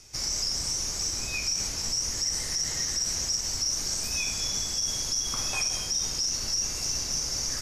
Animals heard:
Amazonian Barred-Woodcreeper, Amazonian Grosbeak, Buff-breasted Wren, Hauxwell's Thrush